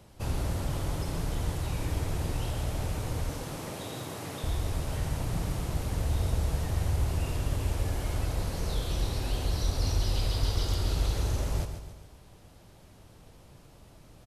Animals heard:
Gray Catbird, Northern Waterthrush